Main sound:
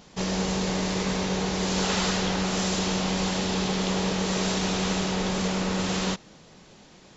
pump